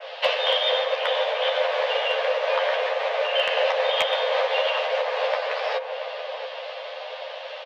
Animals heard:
American Robin, Black-throated Blue Warbler